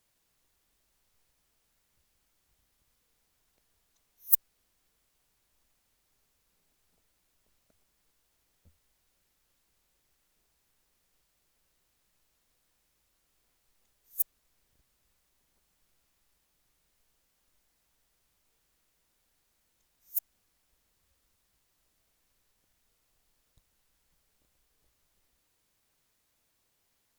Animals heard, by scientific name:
Poecilimon affinis